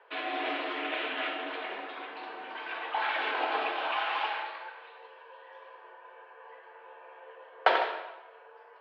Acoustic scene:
restroom